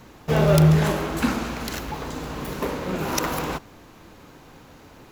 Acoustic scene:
subway station